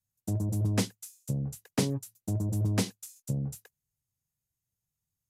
Bass loops 046 with drums long loop 120 bpm
hop, hip, loops, drum-loop, funky, drum, loop, groove, groovy, rhythm, bpm, onlybass, bass, 120bpm, 120, percs, drums, dance, beat